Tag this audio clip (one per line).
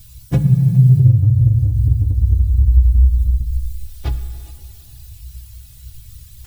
down
off
power
sci
turn